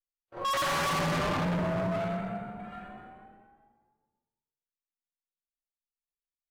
Ascending Jumpscare
Another jumpscare sound effect made in Audacity.